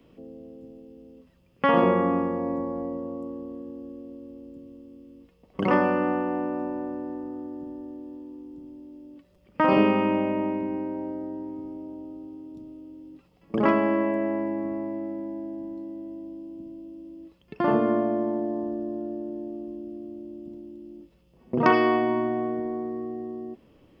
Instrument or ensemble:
electric guitar